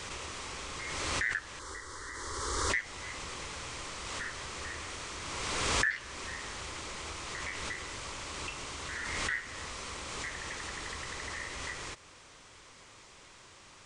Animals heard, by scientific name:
Boana bischoffi, Sphaenorhynchus surdus